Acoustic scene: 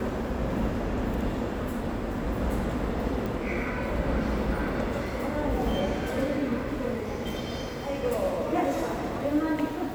subway station